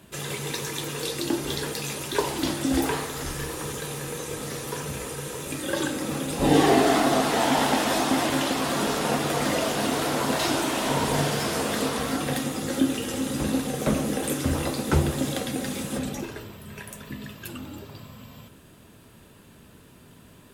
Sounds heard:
running water, toilet flushing